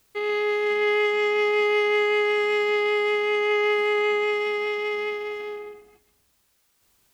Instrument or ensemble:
viola